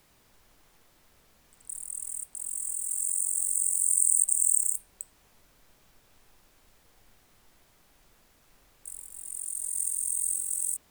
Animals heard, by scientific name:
Tettigonia caudata